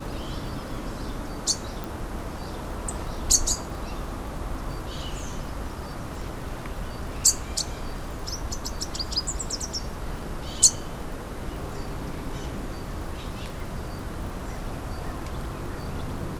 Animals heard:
Rufous-capped Warbler